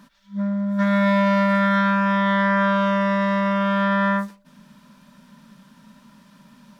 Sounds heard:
wind instrument and woodwind instrument, musical instrument, music